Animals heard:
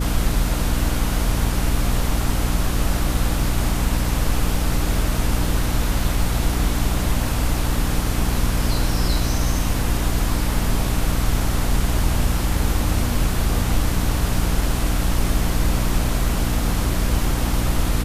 Black-throated Blue Warbler